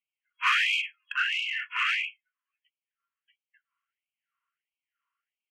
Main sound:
sniff